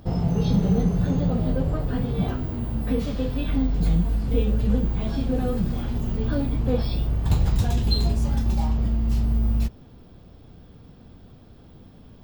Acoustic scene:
bus